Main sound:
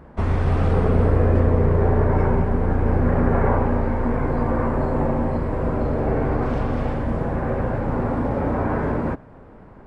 helicopter